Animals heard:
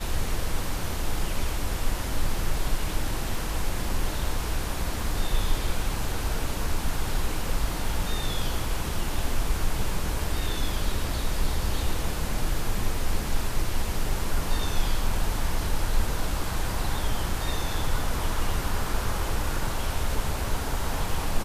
Blue Jay, Ovenbird